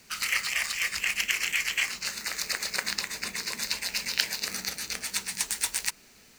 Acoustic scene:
restroom